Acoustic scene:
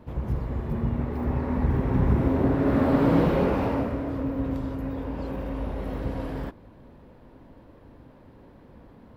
street